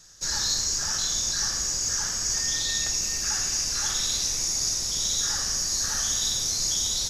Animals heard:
Pygmy Antwren